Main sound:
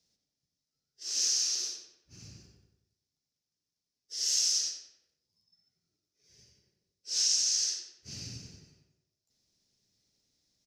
sigh